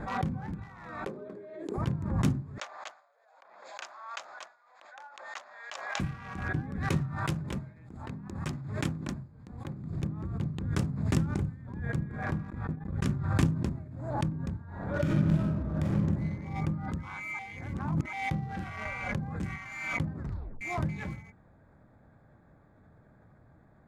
Little snippet of a dance performed for tourists in Swaziland. Annoying whistle, but there's a small portion further in where it shuts up for a bit.